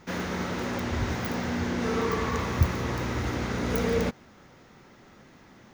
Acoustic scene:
subway station